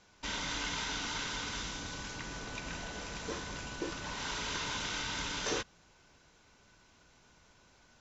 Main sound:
pump